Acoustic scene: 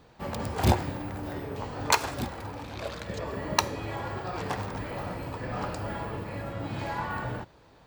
cafe